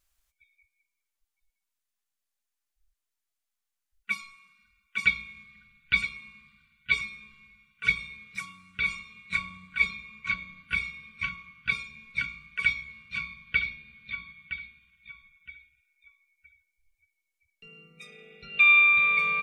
Creepy Guitar-Long Delay
Some spooky sound effects created by using my guitar and a vintage analog delay unit. Long delay.